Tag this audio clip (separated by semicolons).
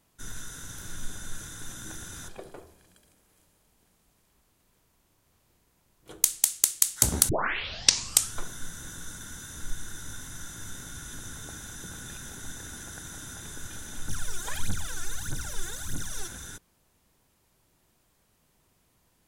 beans; cooker; cooking; sizzling